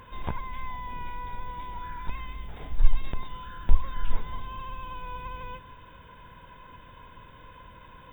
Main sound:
mosquito